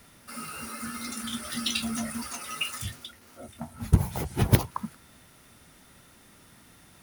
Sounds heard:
running water